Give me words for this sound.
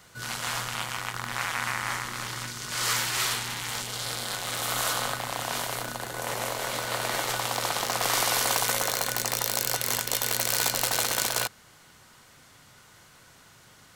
squeak pole
Some really 'awful' squeaky sounds made by rubbing foam around a metal pole.